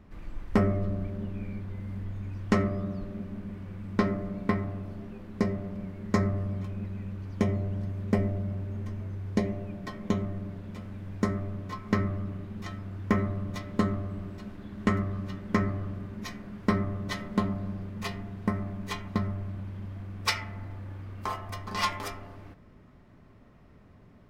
05 metal kicks fast
me kicking in a huge metal structure up in a mountain + distant birds and ambiance.